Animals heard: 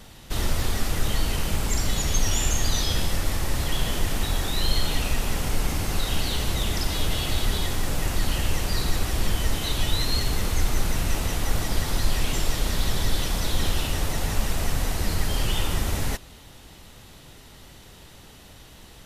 Black-capped Chickadee, Brown Creeper, Eastern Wood pewee, Red-eyed Vireo, Unknown